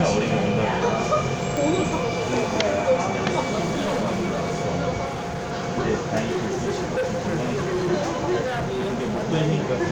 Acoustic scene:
subway